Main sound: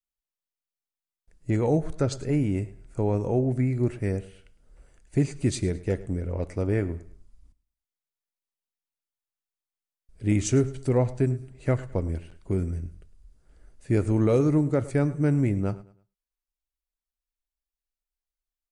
speech